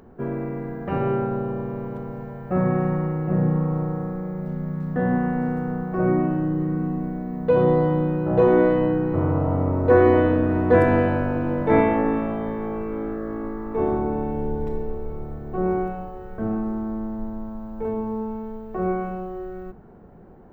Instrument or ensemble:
solo piano